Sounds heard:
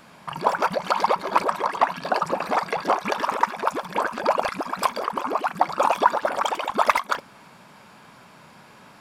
liquid